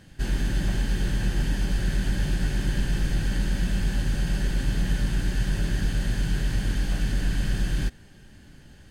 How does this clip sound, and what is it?
gastherme normalized
Gas boiler in my kitchen starts up, you can hear the piezo ignition inflaming the gas and the subsequent burning gas.
This version is unprocessed.
Recording by a Zoom H2n